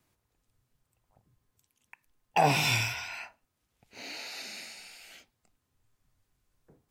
man is pouring and drinking 3 vodka shots